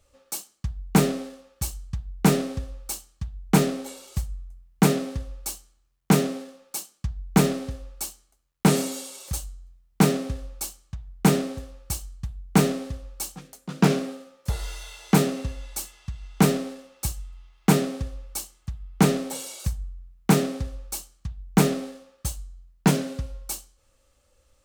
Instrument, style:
drum kit, rock